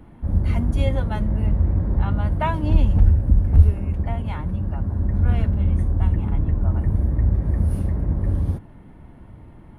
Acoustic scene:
car